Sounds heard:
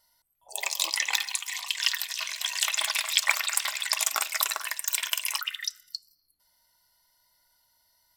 liquid